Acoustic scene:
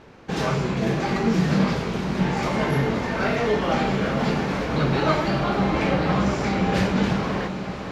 cafe